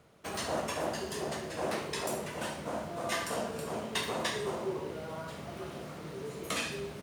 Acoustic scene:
restaurant